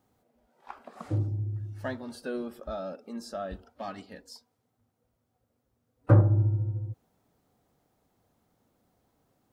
Various sounds from VERY old franklin wood burning stove